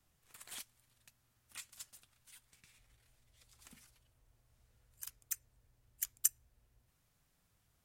Recording of sheets of paper being cut.